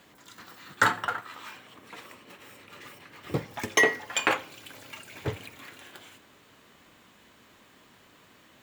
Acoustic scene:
kitchen